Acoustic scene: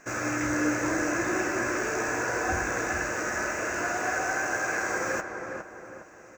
subway